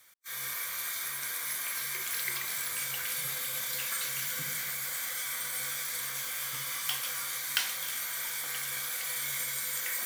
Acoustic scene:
restroom